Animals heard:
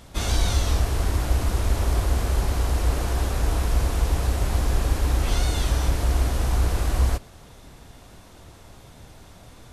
Gray Catbird